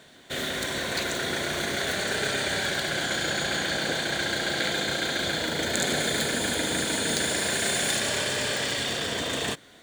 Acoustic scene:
residential area